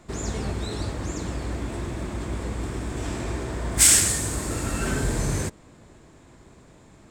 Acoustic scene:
street